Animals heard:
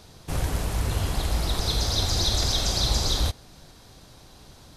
Ovenbird